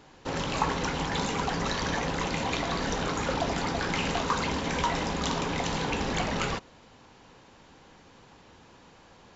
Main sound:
pump